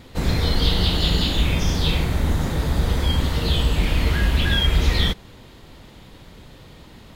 3D DIY binaural dummy head recording. Intended for headphone listening.
Bird sounds from my garden and adjoining woods around dawn this morning, notably a woodpecker pecking wood.
Other sounds - cat meowing at me (back, near start), airliner (back left to front right ~10km+,), pigeon flapping wings (inc. up, towards end), train (right ~2km.), scafolding? being moved, and some traffic (right ~1km.) Woods mainly front and left, house and hillside behind, town right (1-2km.),slightly down.
Very demanding soundstage to reproduce with wide range of distances, directions, and frequency bands. Some sounds have very limited bandwidth (eg. HF air attenuation at 1Km.+ ) making localization more tricky. Good test for headphone imaging.
Best on headphones, but works quite well on stereo speakers.
Roland Quad Capture to PC.
Unfortunately there is some audible hiss from new aux. mics, if played too loud.